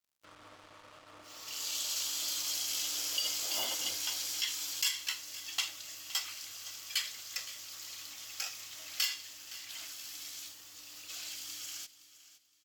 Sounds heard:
cutlery dishes, microwave, running water